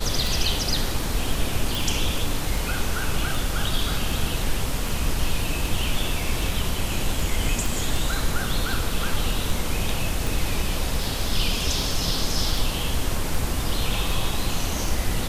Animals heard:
American Crow, American Robin, Black-and-white Warbler, Eastern Wood pewee, Ovenbird, Red-eyed Vireo